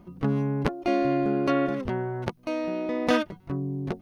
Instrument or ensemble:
acoustic guitar